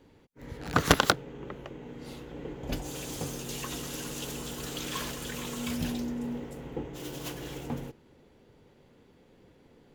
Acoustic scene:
kitchen